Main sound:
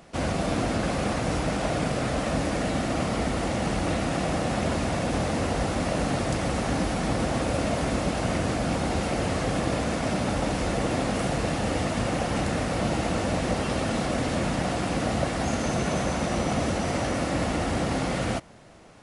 wind